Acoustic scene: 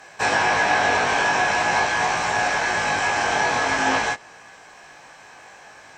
subway